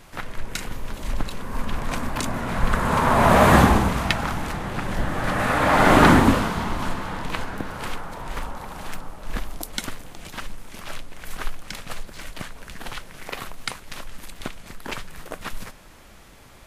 Walking to Palas de Rei
31/7/2011 - Second day
This is the most common sound in Camino de Santiago (even more than the snores and the plastic bags of the previous sound): footsteps, people walking. In this recording we are walking from Portomarín to Palas de Rei (25 km). First we're surrounded by a forest but little by little we're approaching a road and we begin to hear all cars passing by.
Right at the beginning of the recording (0:04) it can be heard a girl saying "buen camino" (in spanish) which is the typical greeting in the camino.
This recording was made with a Zoom h4n.
cars, field-recording, forest, footsteps, walking, road